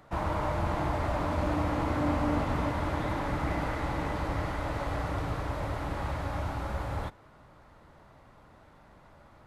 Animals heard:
Eastern Towhee